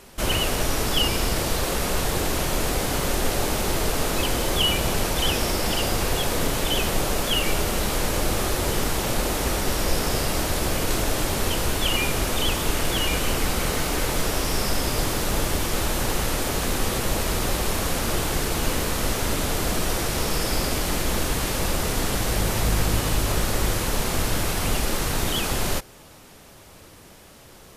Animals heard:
American Robin, Orange-crowned Warbler